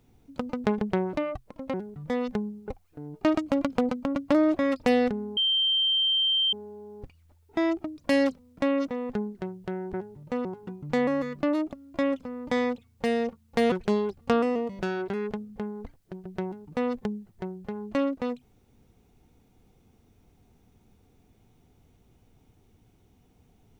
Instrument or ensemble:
acoustic guitar